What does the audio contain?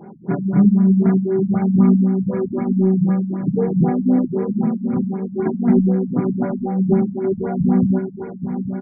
tapehead dulcimer
This is a short loop I made with a Cassette tape head as a pickup on a single guitar string across a plank of wood and played with a plastic fishing discorger like a Hammered Dulcimer. Fed through my Nux MFX-10 effects pedal into a Boss Loopstation and then recorded into Reaper.